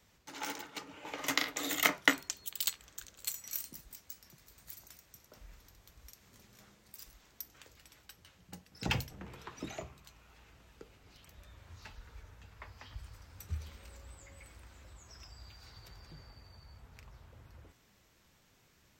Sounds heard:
door open close, keychain